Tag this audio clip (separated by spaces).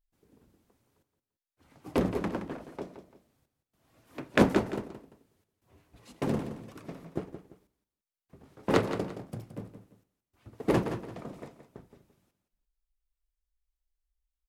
cardboard debris drop